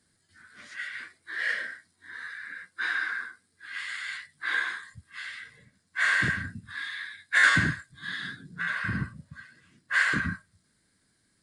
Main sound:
sigh